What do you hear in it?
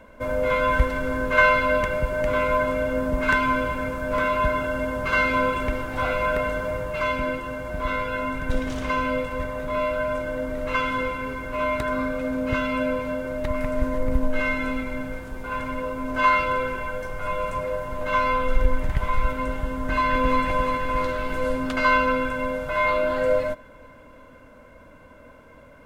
Son d'une cloche d'église dans une ville française (Strasbourg). Son enregistré avec un ZOOM H4NSP et une bonnette Rycote Mini Wind Screen.
Sound of a church bell in a french city (Strasbourg). Sound recorded with a ZOOM H4NSP and a Rycote Mini Wind Screen.